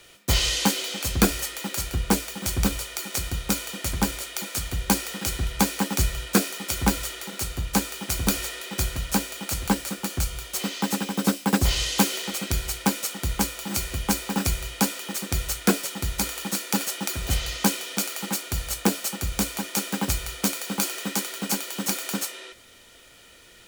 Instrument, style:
drum kit, dance